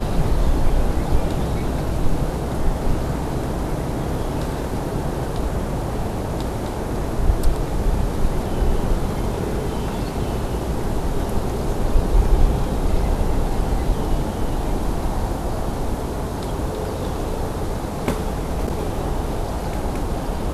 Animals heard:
Red-winged Blackbird